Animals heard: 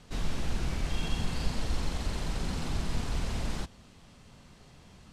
Eastern Wood pewee, Red Squirrel, Wood Thrush